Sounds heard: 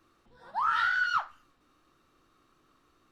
screaming, human voice